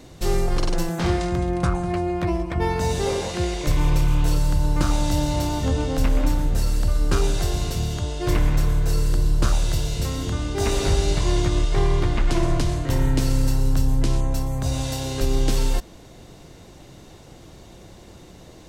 A Smooth RnB Jazz Fusion Loop cut from one of my original compositions. 104 BPM ~ Zoom R8, Ibenez Guitar, LTD Bass, Yamaha PSR463 Synth.